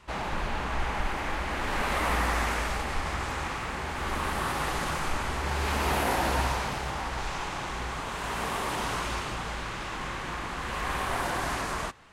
Street noise cars and a tram
A field recording in Leipzig/Germany.
Some cars drive on a wet street and a tram drives from left to the right.
Street-noise, cars, field-recording, tram